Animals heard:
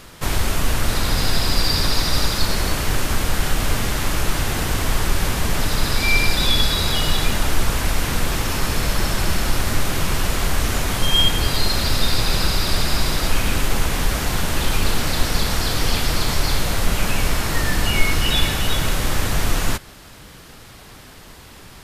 Blackburnian Warbler, Dark-eyed Junco, Hermit Thrush, Ovenbird, Red-eyed Vireo